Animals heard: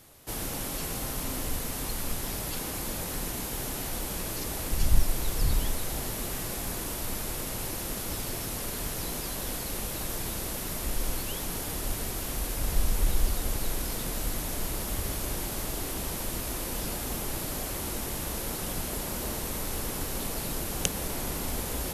Hawaii Amakihi, Red-billed Leiothrix